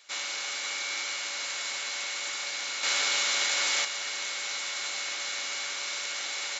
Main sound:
pump